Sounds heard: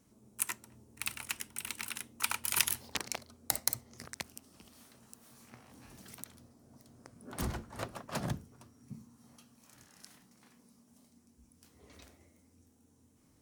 keyboard typing, window open close